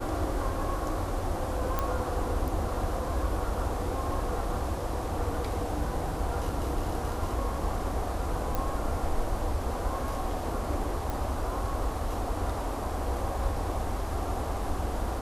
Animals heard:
Canada Goose